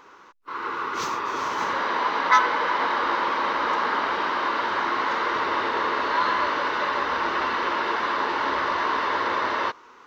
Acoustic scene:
street